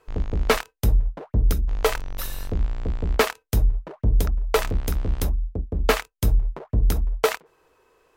Hip Hop beats, design´t to be use´t as it is, or to be cut in to pieces.
beat, hip-hop